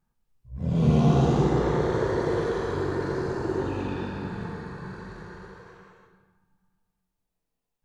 Evil creature from within, rate decrease released the beast! "Au de bigdown" tool's is name. Scourge the eardrums of who enters this cave!
Recorded with Zoom H2. Edited with Audacity.